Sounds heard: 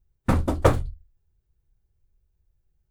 knock, wood, door, domestic sounds and home sounds